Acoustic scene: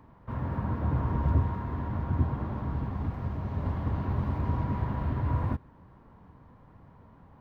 car